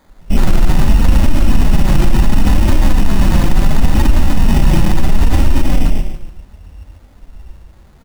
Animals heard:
Black-throated Green Warbler